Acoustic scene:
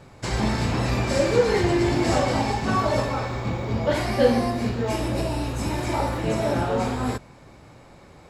cafe